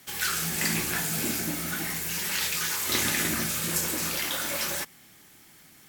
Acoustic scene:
restroom